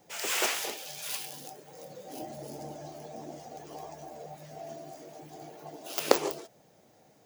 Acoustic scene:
elevator